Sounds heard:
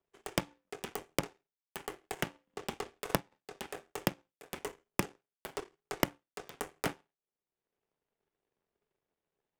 drum, drum kit, percussion, musical instrument, music